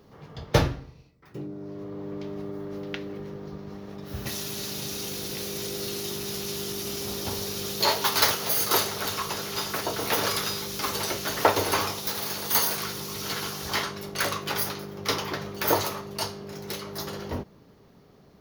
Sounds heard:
cutlery dishes, microwave, running water